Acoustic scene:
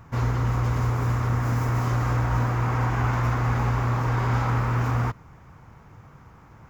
cafe